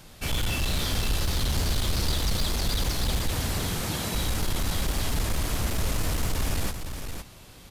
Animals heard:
Black-capped Chickadee, Ovenbird, Swainson's Thrush